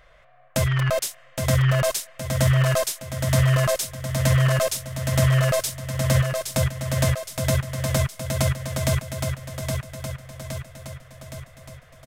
Rumma Beat music
hiphop, download, sfx, loop, music, edm, sound, theme, beat